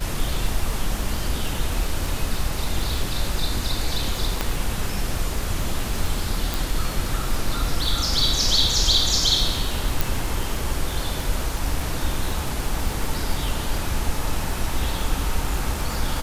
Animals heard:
American Crow, Blackburnian Warbler, Ovenbird, Red-eyed Vireo